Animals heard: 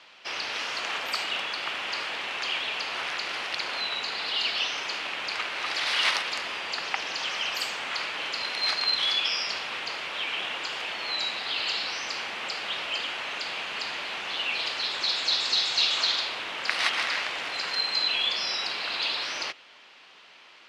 Black-throated Blue Warbler, Black-throated Green Warbler, Eastern Chipmunk, Ovenbird